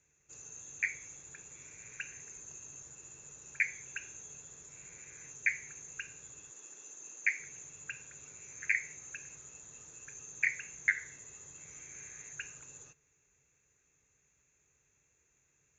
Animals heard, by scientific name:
Leptodactylus podicipinus, Pithecopus azureus